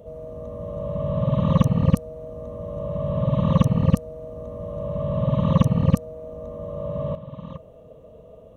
hitting the neck of the bass guitar with my hand (pitch manipulated)
I manipulated the original source sound using reverb(space designer), bounced it, imported to the logic again and reversed it.